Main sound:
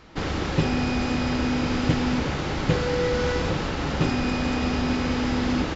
slide rail